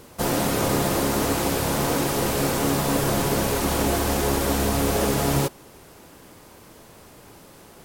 the dam in world war 2
i did this on keyboard the tune and the beat and the the dam effect by ghengis attenborough on free sound hope u like it :D